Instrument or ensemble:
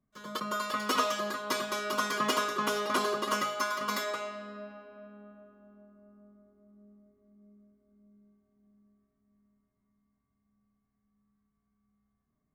dan tranh